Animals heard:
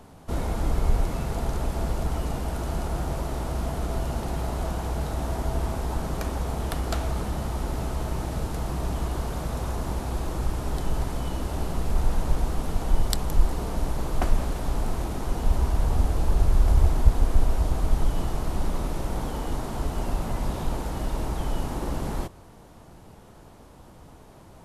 Red-winged Blackbird